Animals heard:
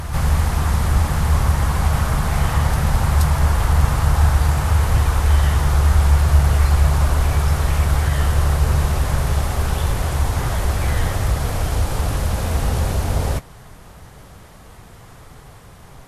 Veery